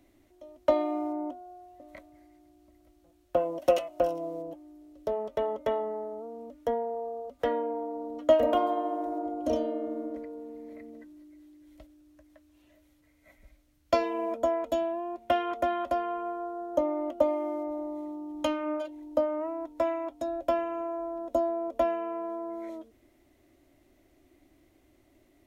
Tuning a Ukelele